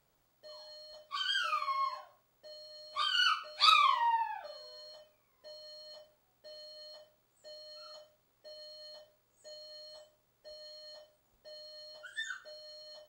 Shaggy howls at the alarm clock recorded with DS-40 with the stock microphone for the last time.
alarm, ambiance, dog, howl